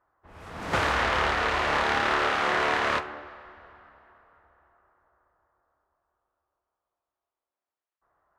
Cinematic Rise-and-Hit 01
Cinematic Rise-and-Hit sound.